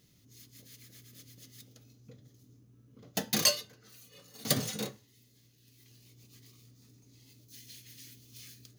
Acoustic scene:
kitchen